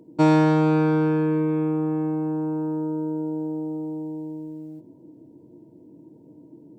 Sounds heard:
keyboard (musical), musical instrument, music